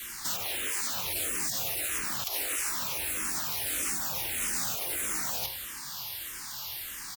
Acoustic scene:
kitchen